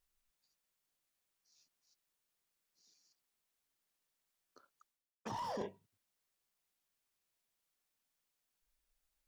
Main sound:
cough